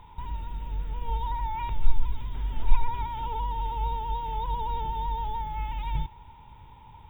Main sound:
mosquito